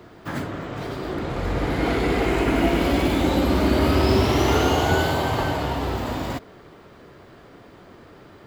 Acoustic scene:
street